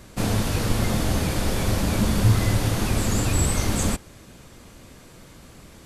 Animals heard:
Andean Emerald